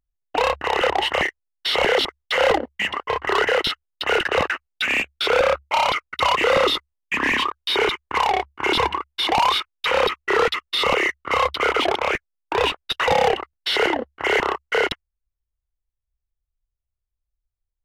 I processed a synthesised voice heavily and made a cool sound with it.